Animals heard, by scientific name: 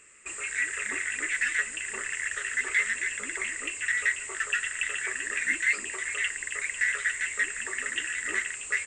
Boana bischoffi, Boana faber, Dendropsophus minutus, Leptodactylus latrans, Sphaenorhynchus surdus